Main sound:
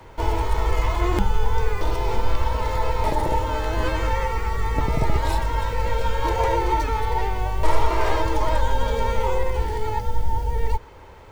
mosquito